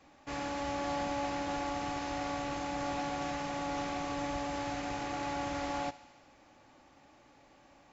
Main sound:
fan